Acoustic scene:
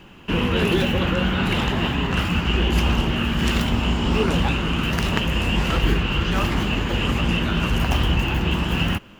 park